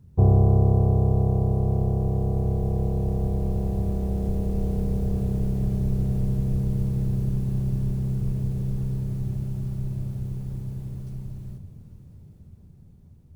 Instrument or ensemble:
grand piano